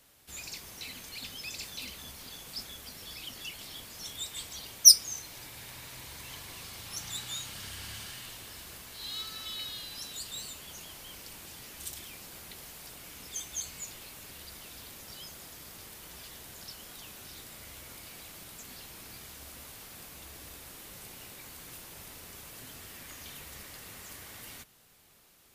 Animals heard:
Red-headed Weaver